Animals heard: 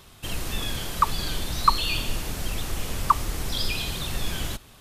Blue Jay, Eastern Wood pewee, Red-eyed Vireo, Unknown Mammal